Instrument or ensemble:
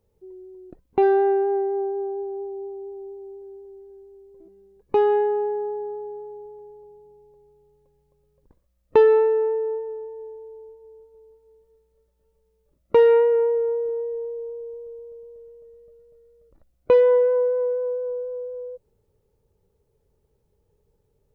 electric guitar